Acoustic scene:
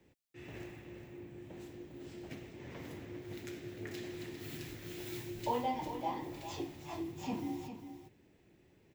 elevator